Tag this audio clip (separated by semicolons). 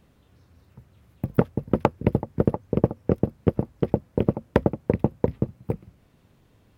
footsteps; steps; walking